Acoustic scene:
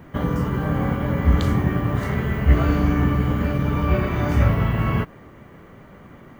park